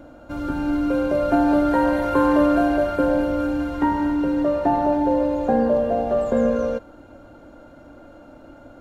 Relaxing Background Music
Track: 58/100
Genre: Relaxing, Orchestra
piano, string, Orchestra, bass, ambience, violin, music, woodwind, synth